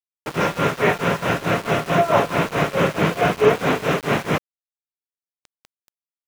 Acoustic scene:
subway